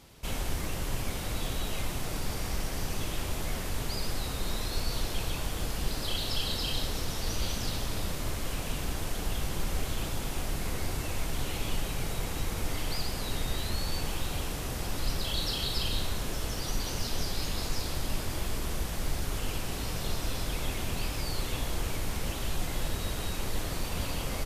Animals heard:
Chestnut-sided Warbler, Eastern Wood pewee, Mourning Warbler, Red-eyed Vireo, Rose-breasted Grosbeak, Scarlet Tanager, White-throated Sparrow